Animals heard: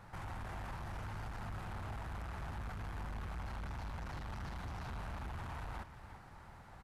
Ovenbird